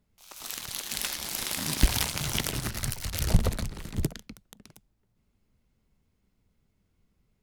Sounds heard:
crackle